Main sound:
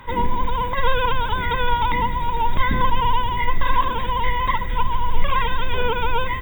mosquito